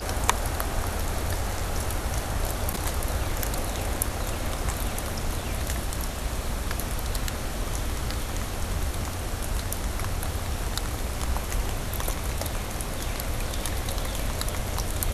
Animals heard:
Northern Cardinal